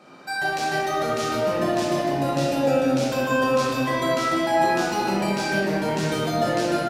200 bpm-ed stupid loop (8bit style) originaly made for hardtek